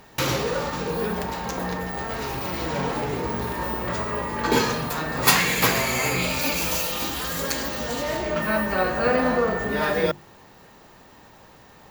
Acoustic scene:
cafe